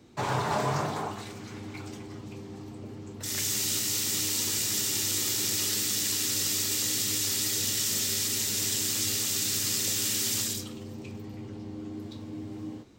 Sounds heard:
running water, toilet flushing